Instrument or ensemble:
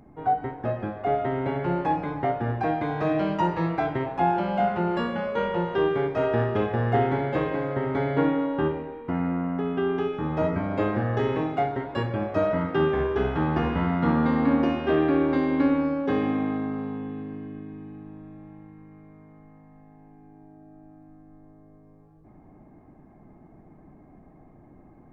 solo piano